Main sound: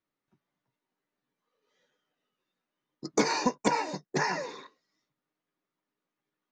cough